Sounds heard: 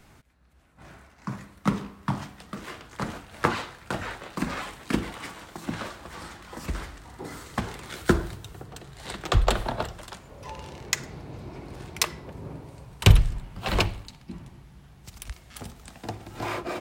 footsteps, window open close